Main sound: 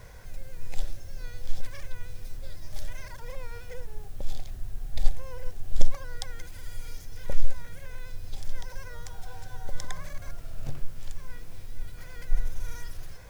mosquito